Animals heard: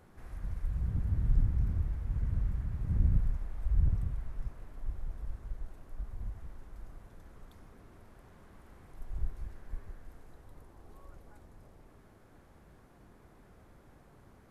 Canada Goose